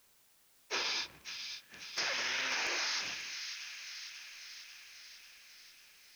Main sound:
sniff